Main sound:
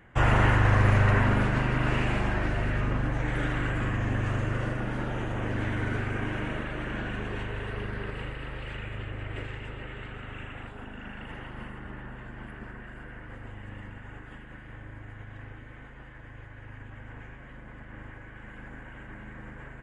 lawn mower